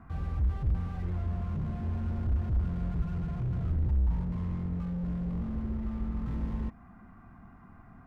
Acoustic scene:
car